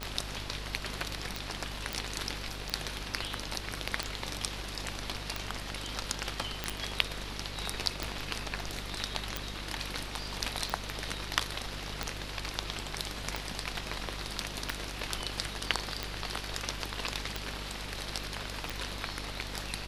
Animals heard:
Iiwi